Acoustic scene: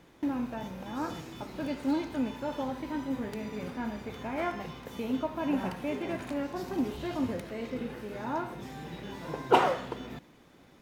cafe